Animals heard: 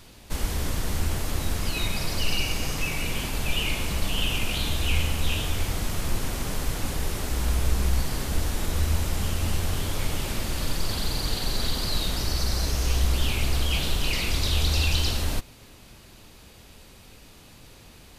American Robin, Black-throated Blue Warbler, Ovenbird, Pine Warbler, Scarlet Tanager